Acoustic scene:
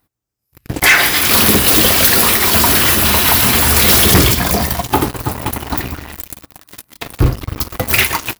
kitchen